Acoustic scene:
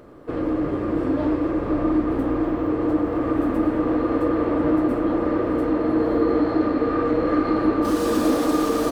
subway